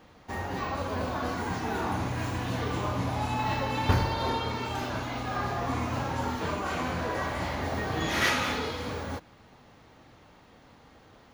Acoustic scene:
crowded indoor